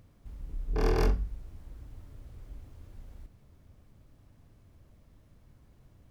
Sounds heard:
squeak